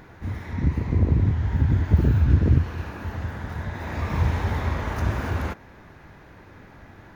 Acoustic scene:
street